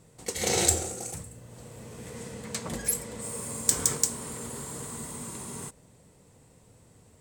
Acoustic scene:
kitchen